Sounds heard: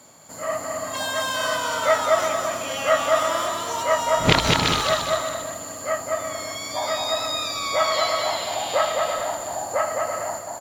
dog, domestic animals and pets, animal